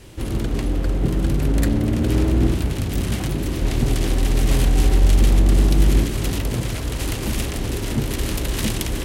Inside Car - Raining Outside
Sitting inside a car while driving through a small city. It is raining outside. First start of the engine, during the ride the rain is getting more heavier.
Maybe very good for radio play as background.
Recorded with a Zoom H2n (M/S)